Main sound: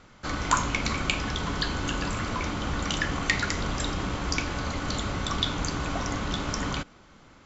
pump